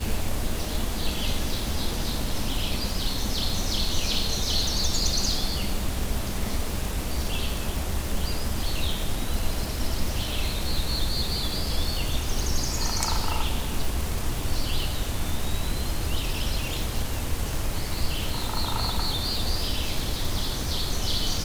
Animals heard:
Black-throated Blue Warbler, Chestnut-sided Warbler, Eastern Wood pewee, Hairy Woodpecker, Ovenbird, Red-eyed Vireo